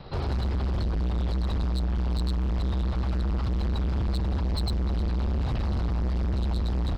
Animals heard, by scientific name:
Ornebius aperta